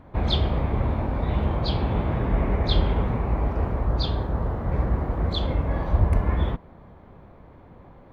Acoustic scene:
residential area